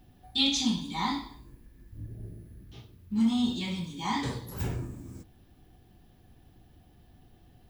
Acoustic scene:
elevator